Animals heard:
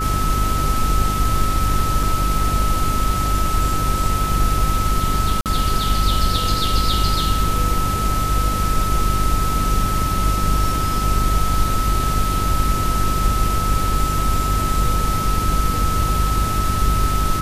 Black-throated Green Warbler, Blackburnian Warbler, Ovenbird